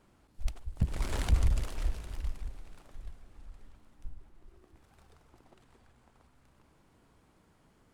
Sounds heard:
bird, wild animals, animal